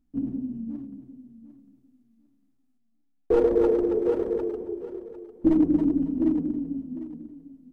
HV-bruit-primordiale
Sound that couldn't be heard just before The Big Bang.
Made with Nlog PolySynth, recorded with Audio HiJack, edited with WavePad, all on a Mac Pro.
sfx, fx, effect, strange, freaky